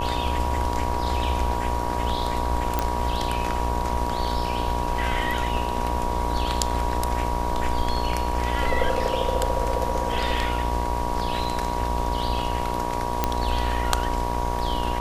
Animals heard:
Pileated Woodpecker, Red-eyed Vireo, Unknown Mammal